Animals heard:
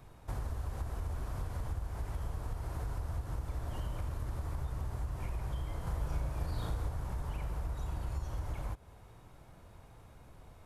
Gray Catbird